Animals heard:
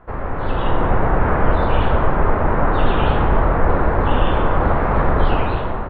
Black-throated Blue Warbler, Ovenbird, Red-eyed Vireo